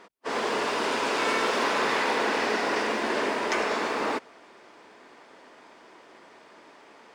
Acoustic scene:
street